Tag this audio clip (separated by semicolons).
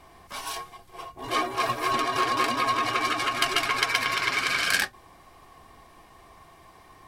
circle; disc; wobble; plate; roll; spin